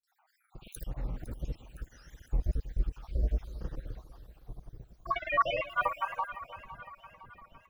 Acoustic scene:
elevator